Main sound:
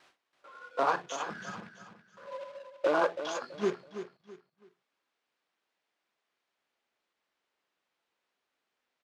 sneeze